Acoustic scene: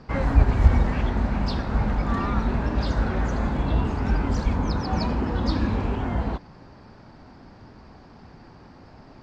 park